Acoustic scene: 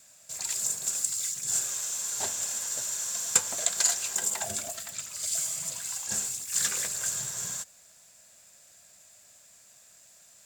kitchen